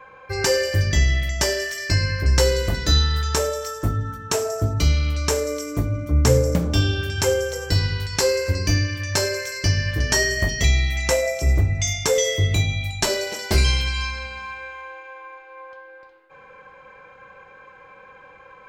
A tropical cruise through the Bahamas. Give a hand for Betty & the band, playing every evening 5 - 8 in the sunset bar.
Although, I'm always interested in hearing new projects using this sample!
music, pacific, wave, double-bass, marimba, smooth, drums, chill, background, island, sound, guitar, mellow, loop, tropical, beach